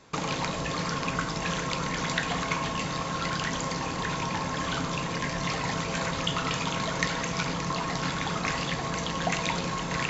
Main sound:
pump